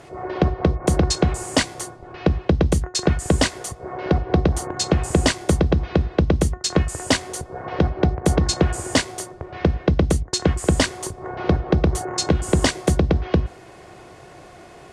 now beat synth 1
These sounds are from a new pack ive started of tracks i've worked on in 2015.
From dubstep to electro swing, full sounds or just synths and beats alone.
Have fun,
Bass, beat, Dance, Dj-Xin, Drum, Drums, EDM, Electro-funk, House, loop, Minimal, Sample, swing, Synth, Techno, Trippy, Xin